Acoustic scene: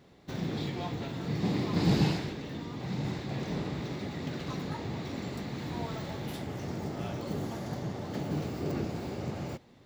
subway